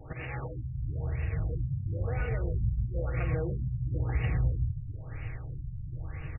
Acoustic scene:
restaurant